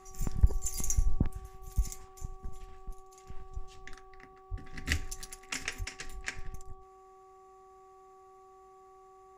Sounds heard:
door open close, footsteps, keychain